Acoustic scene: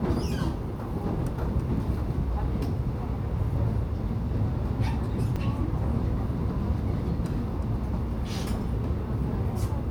subway